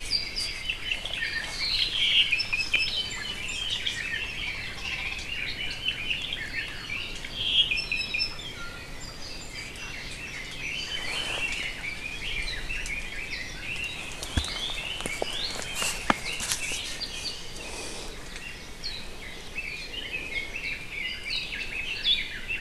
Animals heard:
Apapane, Hawaii Creeper, Iiwi, Red-billed Leiothrix, Warbling White-eye